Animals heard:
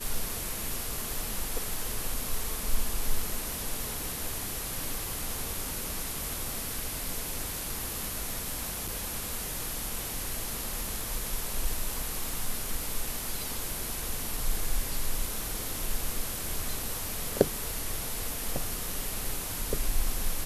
Hawaii Amakihi